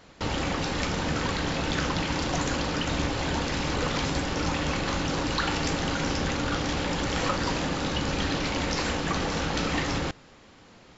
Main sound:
pump